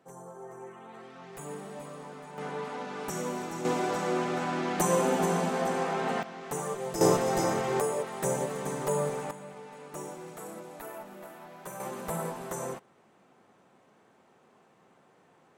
Dance loop for house or trance songs Idk.